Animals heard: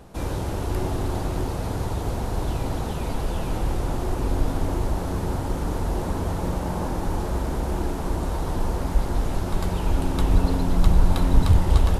Northern Cardinal, Red-winged Blackbird